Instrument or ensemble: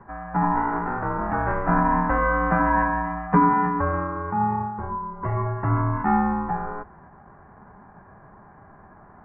solo piano